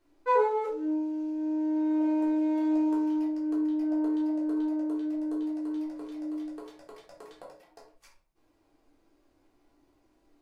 An atonal lick on the alto sax, ending with a long tone.